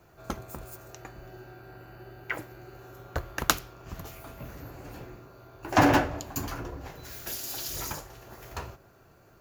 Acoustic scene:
kitchen